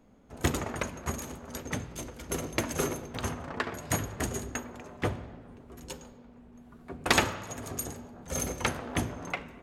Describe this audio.
Foosball Table
(Recorded in an empty child's party salon so room tone is present as well as some voices)
FoosballGame, FoosballTable